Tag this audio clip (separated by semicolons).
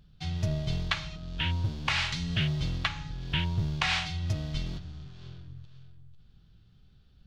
loop; sad; electronic; piano; industrial; rhythmic; music; 124-bpm